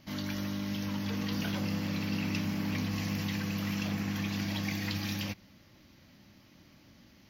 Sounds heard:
microwave, running water